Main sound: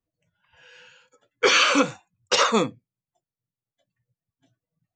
cough